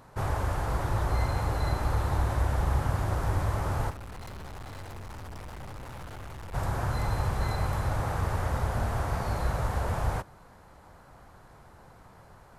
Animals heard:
Blue Jay